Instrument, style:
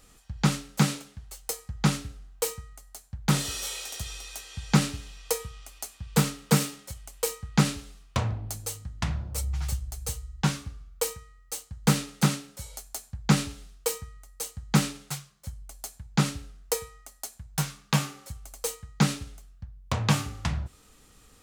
drum kit, neworleans